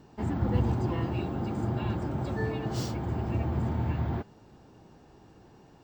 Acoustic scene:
car